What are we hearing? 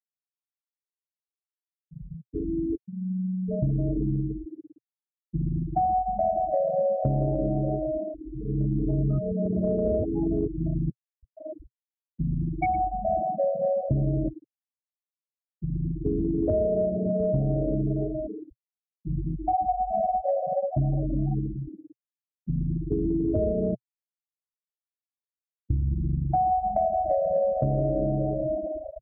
140bpm or 70bpm will work.
Other Remixes of this loop -
Ambiance, Ambient, Atmosphere, Music, Piano, Soundtrack